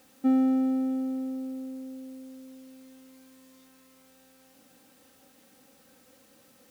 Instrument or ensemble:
piano